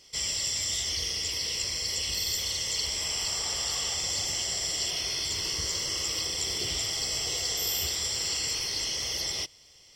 140930 night jungle nature ambience.Chiangmai Thailand. Cicades. Dogs. Roosters (ORTF.SD664+CS3e) 2
ambiance, cicadas, dog, field-recording, nature, rooster, thailand